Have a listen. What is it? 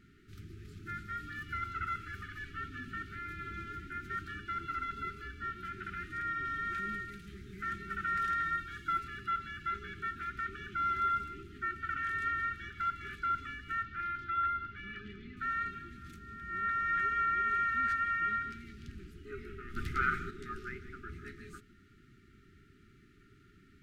This is a recording of the horses warming up in the paddock at Arapahoe Park in Colorado.